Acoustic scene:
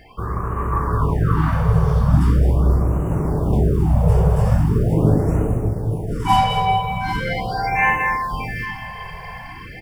elevator